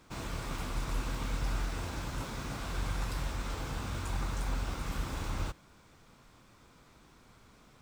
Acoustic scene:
residential area